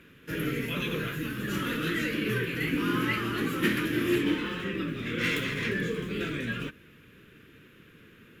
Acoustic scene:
restaurant